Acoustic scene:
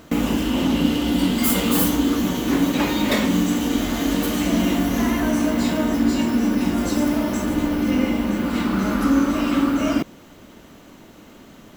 cafe